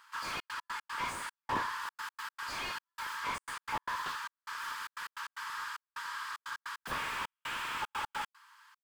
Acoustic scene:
subway